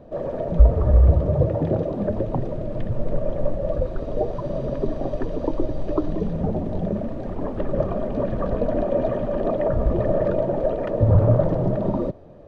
I used several Freesounder's fab files to create this one:
274491__timsc__under-water-sounds-while-scuba-diving
147187__hampusnoren__under-water-bubbling
147182__hampusnoren__under-water-splash-7